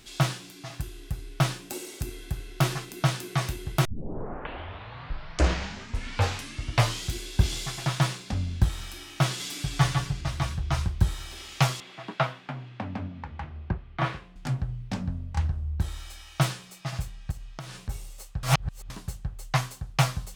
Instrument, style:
drum kit, rock